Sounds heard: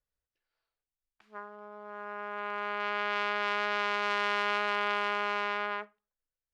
trumpet, brass instrument, musical instrument, music